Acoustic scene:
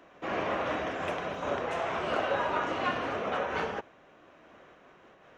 subway station